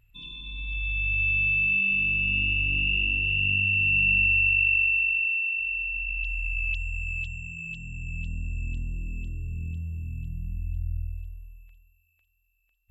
The monster...it comes...for pancakes...
glitch, spooky, eerie, deep, dark, ambient, atmosphere, creepy, scary